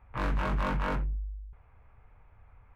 Dub Sound 4x G3 140bpm "Oew"
A dubstep saw made and modulated in Sytrus (FL Studio). 140bpm in G3. Left raw and unmastered for your mastering pleasure. Repeated 4 times at 140bpm. "Oew oew oew oew"
dub, dubstep, effect, electronic, flstudio, fx, robot, robotic, synth, warble